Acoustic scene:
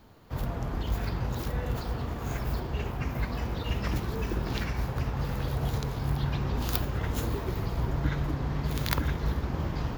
park